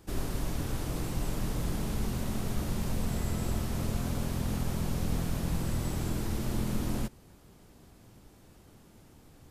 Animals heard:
Golden-crowned Kinglet